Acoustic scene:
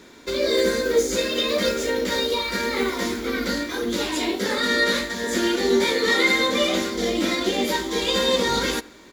cafe